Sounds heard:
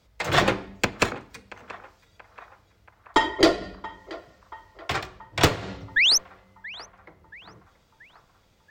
cutlery dishes, microwave